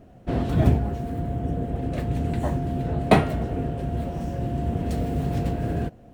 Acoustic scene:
subway